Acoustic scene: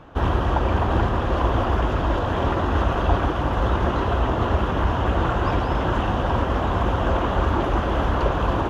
park